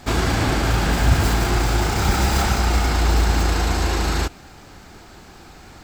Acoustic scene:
residential area